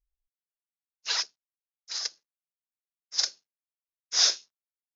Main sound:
sniff